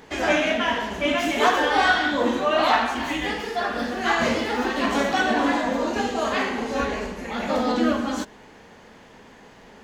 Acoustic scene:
crowded indoor